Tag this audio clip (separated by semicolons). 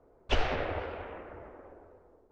47; AK; bulgaria